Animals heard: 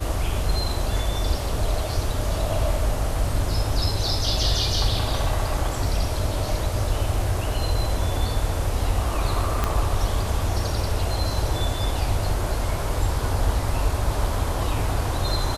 American Goldfinch, Black-capped Chickadee, Northern Waterthrush